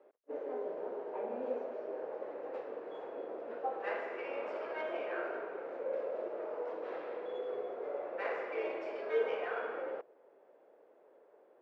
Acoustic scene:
subway station